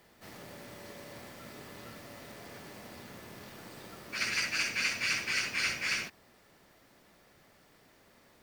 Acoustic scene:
park